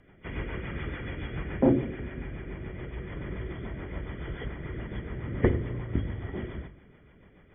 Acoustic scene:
street